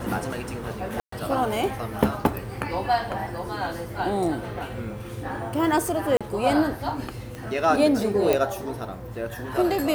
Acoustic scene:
crowded indoor